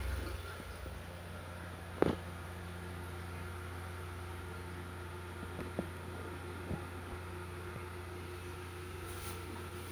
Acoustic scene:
restroom